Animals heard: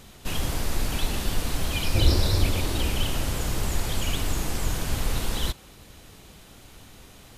Black-and-white Warbler, Mourning Warbler, Ovenbird, Red-eyed Vireo